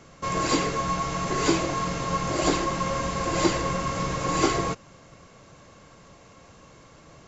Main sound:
slide rail